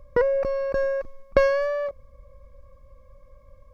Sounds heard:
guitar, plucked string instrument, musical instrument, music